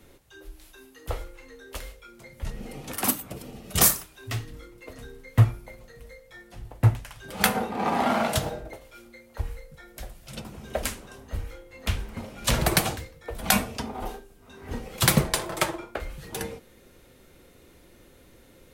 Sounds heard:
footsteps, phone ringing, wardrobe drawer open close